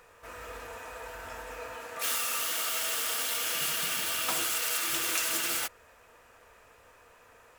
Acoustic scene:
restroom